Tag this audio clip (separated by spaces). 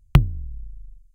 kickdrum percussion drum drums bassdrum sample bass-drum kick